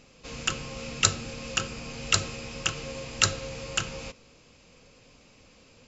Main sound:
valve